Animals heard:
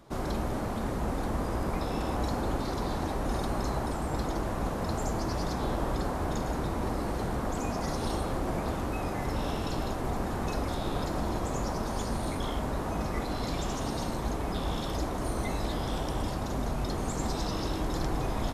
Black-capped Chickadee, unidentified bird